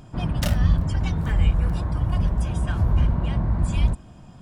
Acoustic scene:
car